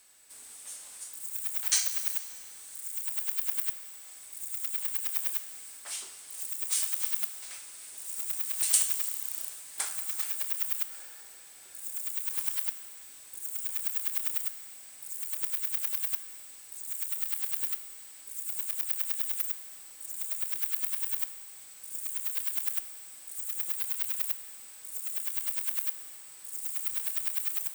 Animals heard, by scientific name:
Parnassiana chelmos